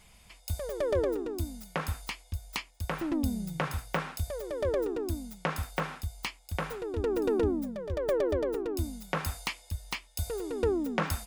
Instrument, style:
drum kit, latin